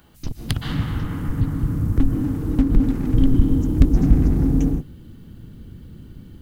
This time when I cracked my wrists into my mic and distorted it, I *didn't* reverb it until it hit the ceiling, which meant that I got a really cool ambient sound that could be used in something like an abandoned area in Bioshock Infinite.